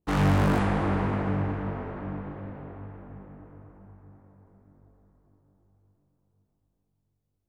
Entirely made with a synth and post-processing fx.
cinematic, sfx, sound-design, scary, dramatic